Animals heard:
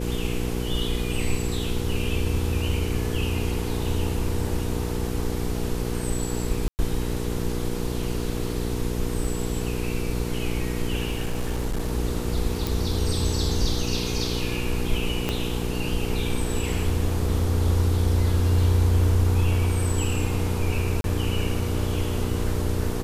American Robin, Ovenbird, Scarlet Tanager, Wood Thrush